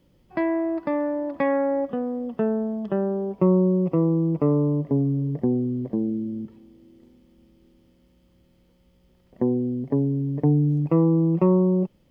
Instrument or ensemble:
electric guitar